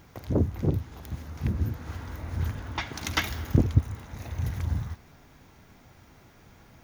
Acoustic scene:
residential area